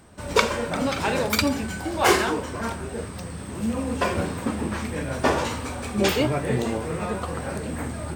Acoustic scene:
restaurant